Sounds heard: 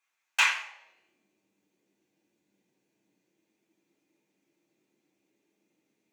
clapping, hands